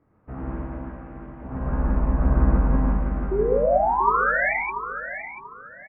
Post apocalyptic spice for your sampler made by synthesis and vivid imagination.